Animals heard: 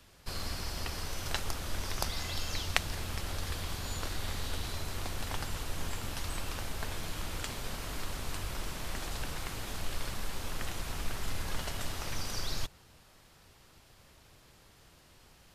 Black-throated Blue Warbler, Blackburnian Warbler, Cedar Waxwing, Chestnut-sided Warbler, Eastern Wood pewee, Wood Thrush